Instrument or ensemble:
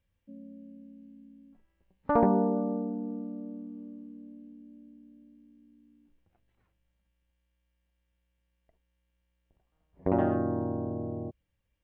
electric guitar